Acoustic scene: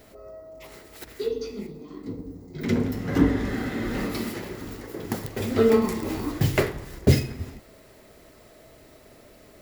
elevator